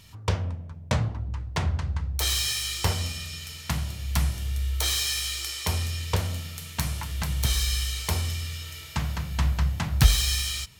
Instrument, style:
drum kit, rock